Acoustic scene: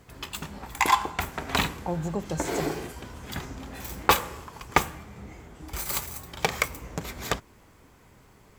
restaurant